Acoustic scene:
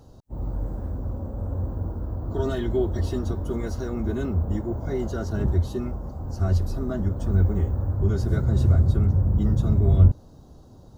car